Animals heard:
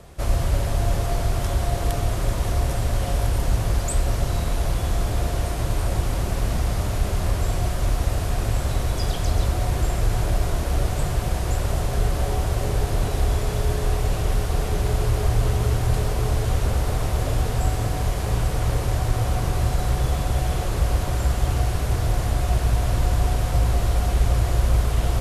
Black-capped Chickadee, Ovenbird